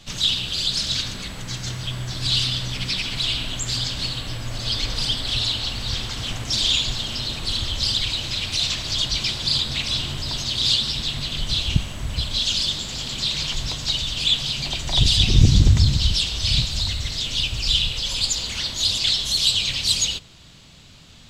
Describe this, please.
Singing sparrows in the yard.
It was recorded with Canon PowerShot S3IS camera at University campus in Nizhyn, Ukraine, Spring 2009.
No software was used for correction.
bird, birds-singing, outdoors, spring